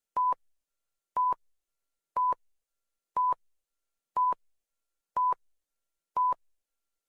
Classic 'pre-movie countdown' beeps sound effect.
beeps, countdown, high, movie, pitch